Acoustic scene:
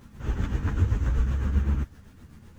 car